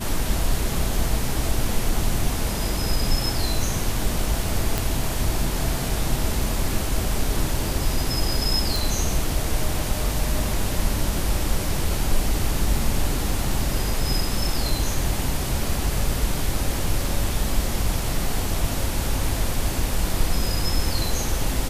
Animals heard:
Black-throated Green Warbler